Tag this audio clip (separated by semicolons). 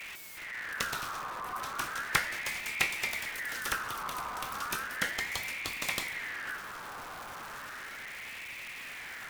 Keys; Keyboard